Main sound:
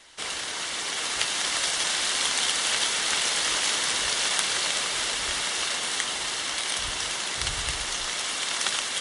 rain